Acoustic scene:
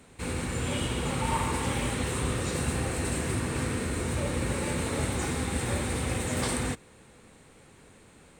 subway station